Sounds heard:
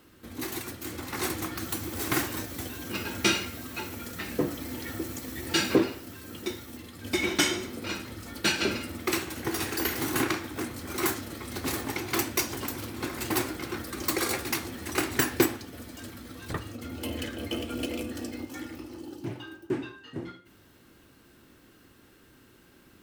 cutlery dishes, footsteps, phone ringing, running water